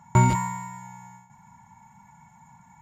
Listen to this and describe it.
PPG 006 Digital Mallet G#1
This sample is part of the "PPG
MULTISAMPLE 006 Digital Mallet" sample pack. It is a short bell sound
with some harsh digital distorion above it, especially at the higher
pitches. In the sample pack there are 16 samples evenly spread across 5
octaves (C1 till C6). The note in the sample name (C, E or G#) does not
indicate the pitch of the sound but the key on my keyboard. The sound
was created on the PPG VSTi. After that normalising and fades where applied within Cubase SX.
short, multisample